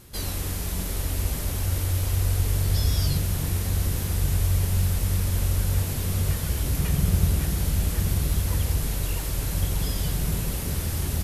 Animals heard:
Hawaii Amakihi, Hawaiian Hawk